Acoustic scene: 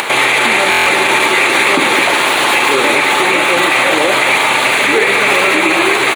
residential area